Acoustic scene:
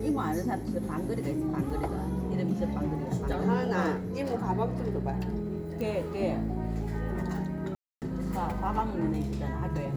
crowded indoor